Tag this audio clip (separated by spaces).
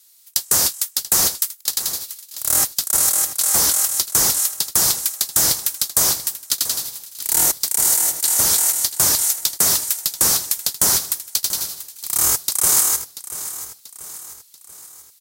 120BPM rhythmic electro electronic